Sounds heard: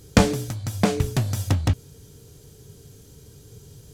drum kit, percussion, musical instrument, music